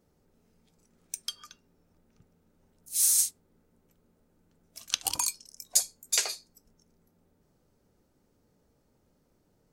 Opening bottle with falling cap
Sound of a capped bottle being opened, cap falling.
bottle, bottle-cap, open, open-bottle, open-drink